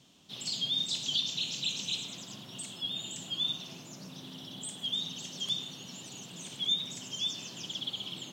Test recording of forest ambiance with lots of birds singing (Warbler, Serin, Blackbird, Cuckoo, Azure-winged Magpie, among others), with a Great Tit in foreground and some distant voices. Audiotecnica BP4025 into Sound Devices Mixpre-3. Recorded near Hinojos (Huelva Province, S Spain).
gear, Great-tit, birds, spring, south-spain, nature, field-recording, forest